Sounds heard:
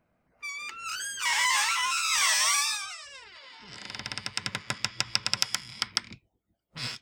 squeak, door, domestic sounds and home sounds